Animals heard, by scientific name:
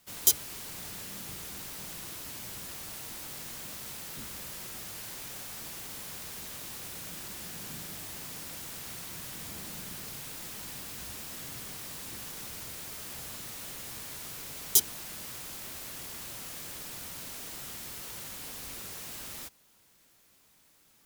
Odontura aspericauda